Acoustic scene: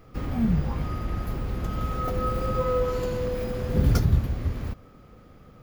bus